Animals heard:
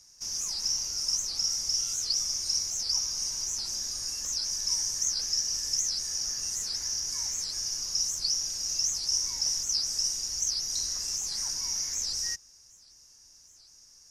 Barred Forest-Falcon, Buff-throated Woodcreeper, Collared Trogon, Gray Antbird, Hauxwell's Thrush, Plain-winged Antshrike, Purple-throated Fruitcrow